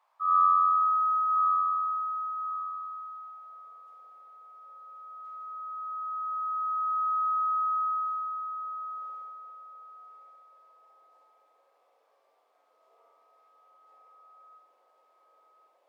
a shotgun mike and speakers + amp